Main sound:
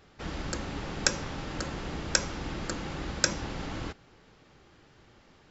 valve